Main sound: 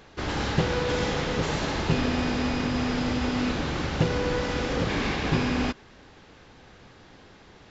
slide rail